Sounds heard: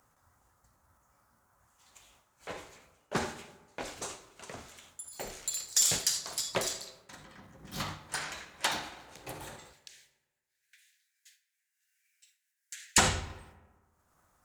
door open close, footsteps, keychain